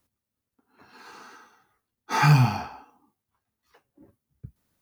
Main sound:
sigh